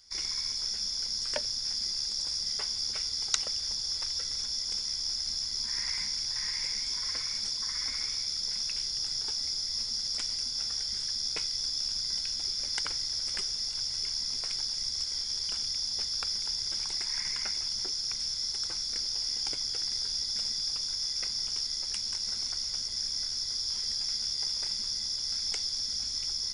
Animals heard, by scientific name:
Boana albopunctata